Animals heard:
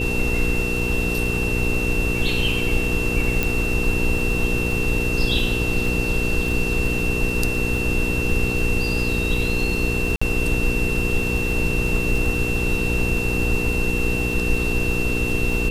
Blue-headed Vireo, Eastern Wood pewee, Ovenbird